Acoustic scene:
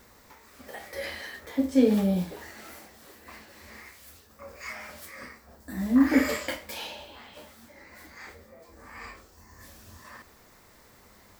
restroom